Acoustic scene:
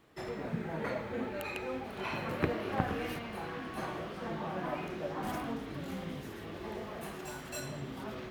crowded indoor